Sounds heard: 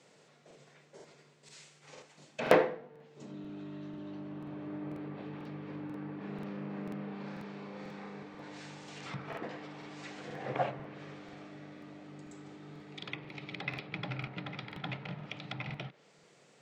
footsteps, keyboard typing, microwave